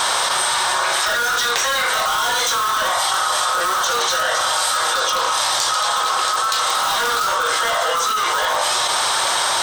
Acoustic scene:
crowded indoor